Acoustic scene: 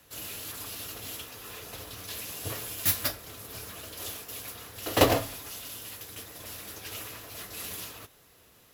kitchen